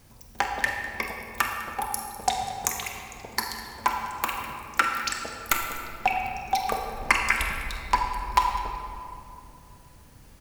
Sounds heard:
drip, liquid